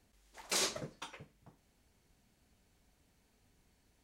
Actually, I did this by accident when a piece of metal hit the wall.